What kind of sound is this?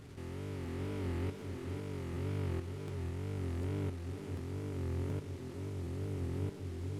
F#2 Power Chord Open
Electric-Guitar, Distortion, Melodic